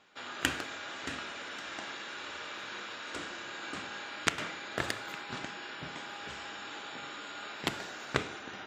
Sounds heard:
footsteps, vacuum cleaner